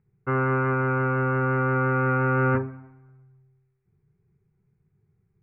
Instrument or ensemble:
contrabass